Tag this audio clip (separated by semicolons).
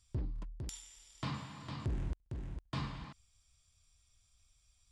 loop; massive; experimental; jovica; remix